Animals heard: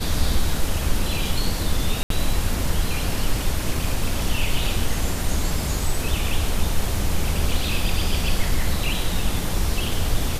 American Robin, Blackburnian Warbler, Eastern Wood pewee, Ovenbird, Red-eyed Vireo